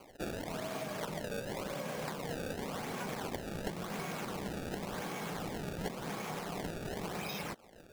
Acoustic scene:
subway